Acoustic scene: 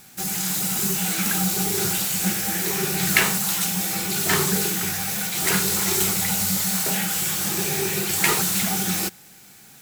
restroom